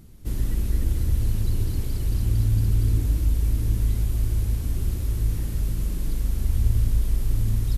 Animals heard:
Hawaii Amakihi